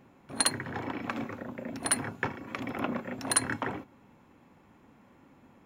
Grinding gears and steady clinking of an antique, hand-cranked drill press.